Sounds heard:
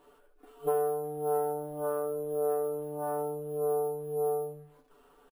wind instrument and woodwind instrument, musical instrument, music